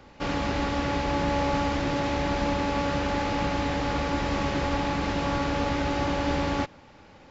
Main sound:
fan